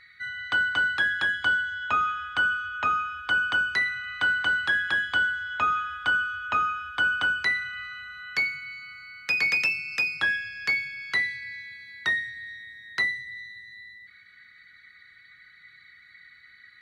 puppet music box recreated
remember to wind that music box everyone
fnaf, puppet, music-box